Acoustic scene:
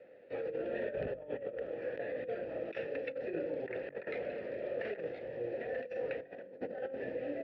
restaurant